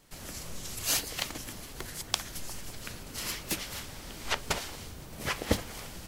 carpet 11d sneakers onoff
Getting sneakers on/off. Recorded with a ZOOM H2 in a basement of a house, normalized with Audacity.
footstep, footsteps, steps